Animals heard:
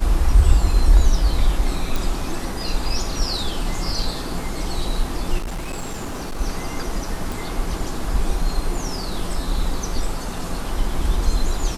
Rufous-collared Sparrow